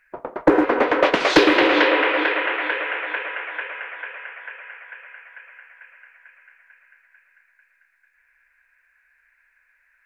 loop filtrator2
filtered percussion loop with fx